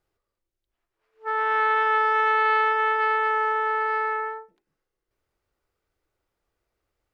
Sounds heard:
trumpet, brass instrument, musical instrument, music